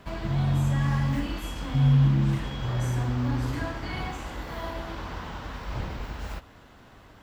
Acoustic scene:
cafe